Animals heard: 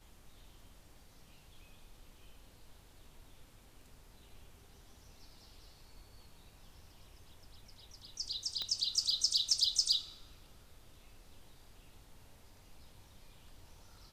Black-throated Green Warbler, Chestnut-sided Warbler, Ovenbird, Red-eyed Vireo